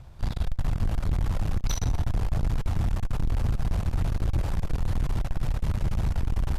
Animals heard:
Hairy Woodpecker, Ovenbird